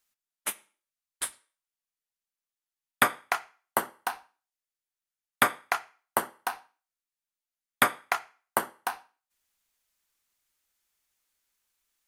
recordings of ping pong. a bit processed so you don`t have to look for "clean" areas.